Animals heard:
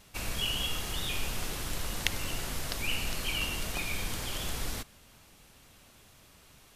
American Robin